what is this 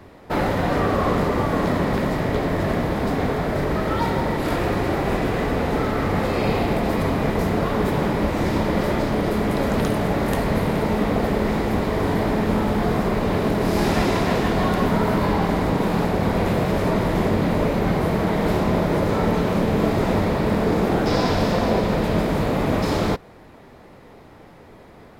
train station busy
paris, station, train